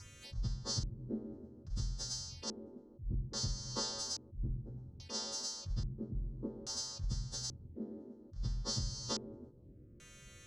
Funk Shuffle 90BPM